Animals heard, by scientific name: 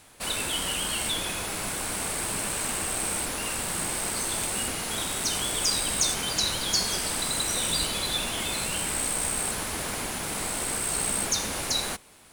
Pteronemobius heydenii